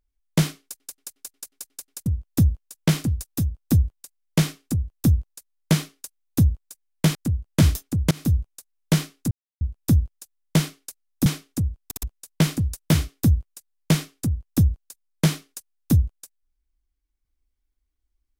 Drumloop - Basic & Variation (8 bars, 90 BPM)
Basic hiphop beat with some variations in even bars.
Made with HammerHead Rhythm Station.
drumloop, hip-hop, hiphop, long, phrasing, rap